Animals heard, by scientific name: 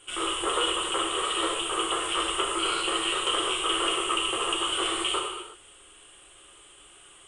Boana bischoffi, Boana faber, Scinax perereca, Sphaenorhynchus surdus